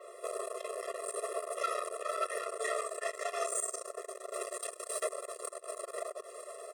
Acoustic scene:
bus